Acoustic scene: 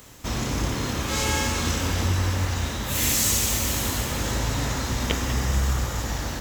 street